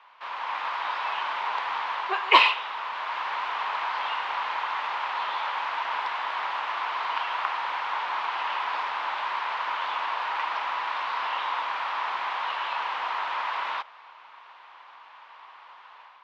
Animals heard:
Red-eyed Vireo